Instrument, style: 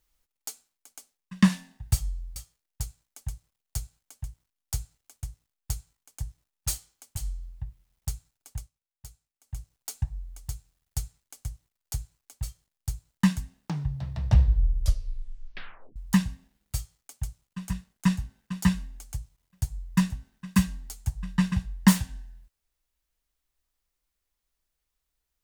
drum kit, jazz